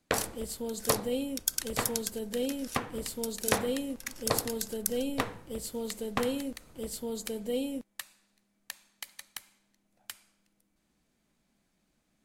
SoundScape GPSUK Ayesha,Ester&Rojin 5W
cityrings, galliard, soundscape